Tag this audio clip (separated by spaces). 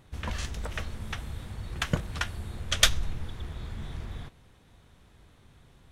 creak door metal outside slam steps stone